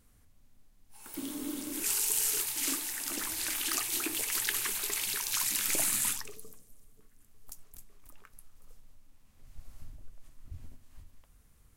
Water tap ON, washing hands, OFF
Water tap being turned on, Martina washes her hands, tap is being turned off, Martina shakes hear hands to dry them.
Part of Martina's Evening Routine pack.
Recorded with TASCAM DR-05
Signed 16 bit PCM
2 channels
You're welcome.
wash, high-quality